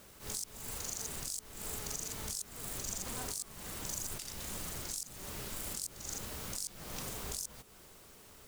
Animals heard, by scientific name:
Euchorthippus elegantulus